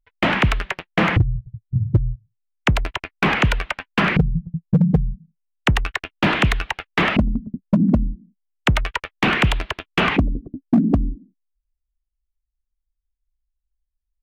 20140914 attackloop 160BPM 4 4 loop1.2
This is a loop created with the Waldorf Attack VST Drum Synth and it is a part of the 20140914_attackloop_160BPM_4/4_loop_pack. The loop was created using Cubase 7.5. Each loop is a different variation with various effects applied: Step filters, Guitar Rig 5, AmpSimulator and PSP 6.8 MultiDelay. Mastering was dons using iZotome Ozone 5. Everything is at 160 bpm and measure 4/4. Enjoy!
rhythmic, loop, hard, 160BPM, electronic, electro